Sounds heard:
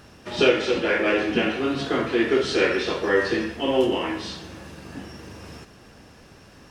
subway and metro and underground, human voice, rail transport, vehicle